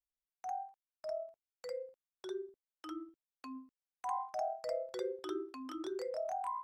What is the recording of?
Made use of GAMEDRIX' marimba pack.